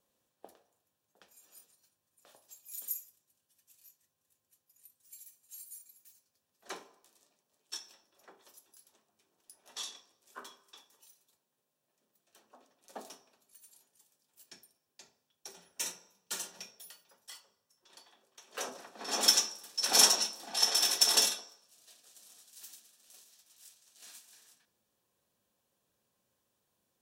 Padlock Chain Lock Unlock
Heavy chain, padlock pulled through metal gate, unlocked. Keys rattle, footsteps, locked again, chain rattle.